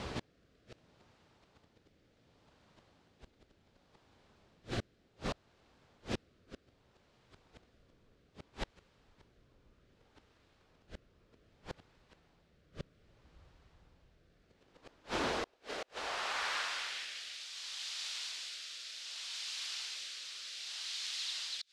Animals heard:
Ovenbird